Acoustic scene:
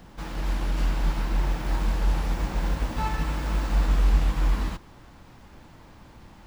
elevator